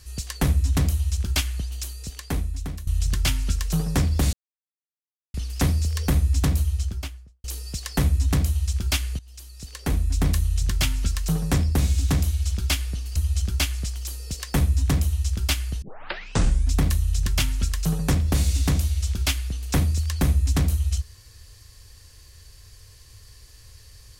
Dirty Dubstep Drumloop (127BPM)
Dirty Dubstep Drumloop by Lord Lokus
127BPM, Dirty, Drumloop, Drums, Dubstep, Electro